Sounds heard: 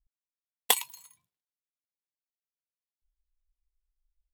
shatter, glass